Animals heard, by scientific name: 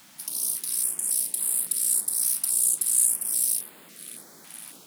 Chorthippus mollis